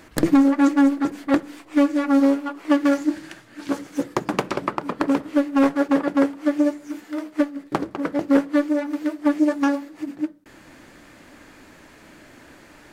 Chair Sliding Quickly
I'm sliding a chair over the floor in rapid motions. Recorded with Edirol R-1 & Sennheiser ME66.
bee, bees, chair, flies, fly, glide, gliding, mosquito, mug, nest, noise, noisy, quickly, rapidly, slide, sliding, squeak, squeaking, squeaks, squeaky, wasp, wasps